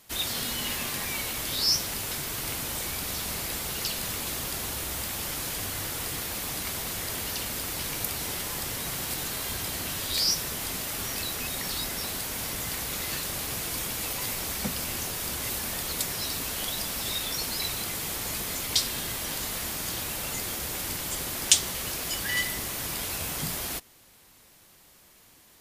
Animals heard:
Baglafecht Weaver